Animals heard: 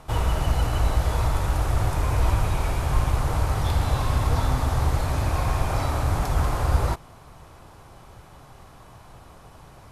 Canada Goose, Northern Flicker, Song Sparrow